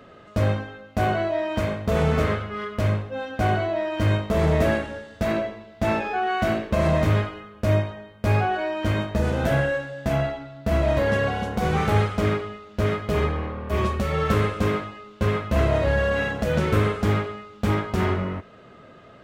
Major Morales is inspecting the regiment.